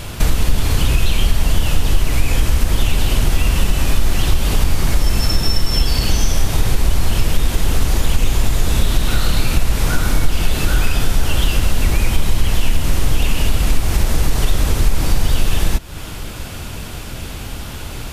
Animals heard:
American Crow, Black-throated Blue Warbler, Black-throated Green Warbler, Red-eyed Vireo, Rose-breasted Grosbeak